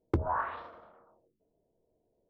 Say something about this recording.
layered, filtered, timestretched, percussion.
experimental, fx, percussion, space, weird